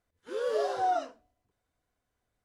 breath group shocked5
a group of people breathing in rapidly, shock-reaction
air, breath, shock, shocked, suspense, tension